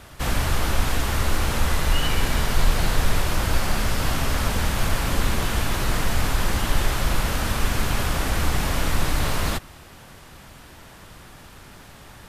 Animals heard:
Wood Thrush